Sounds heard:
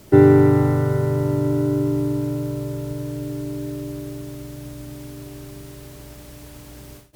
guitar, plucked string instrument, musical instrument, music